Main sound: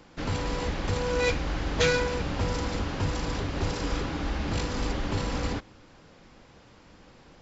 slide rail